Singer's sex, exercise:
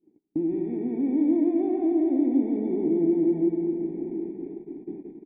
male, scales